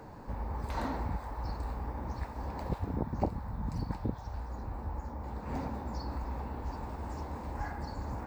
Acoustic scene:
residential area